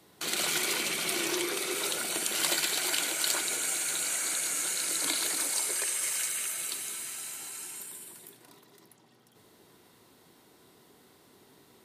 small sink slowly turning on, running for a bit, and slowly being shut off.
bathroom, drain, drip, faucet, foley, kitchen, pour, sink, water